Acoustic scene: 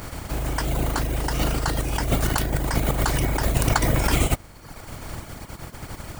car